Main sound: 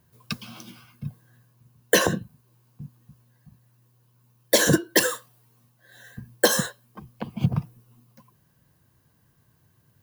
cough